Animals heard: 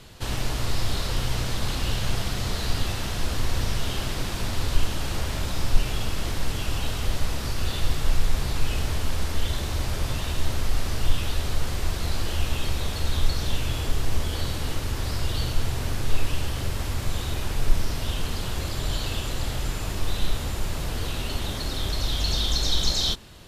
Ovenbird, Red-eyed Vireo